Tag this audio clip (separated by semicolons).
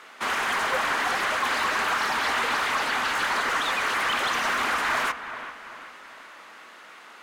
field-recording; nature; stream; water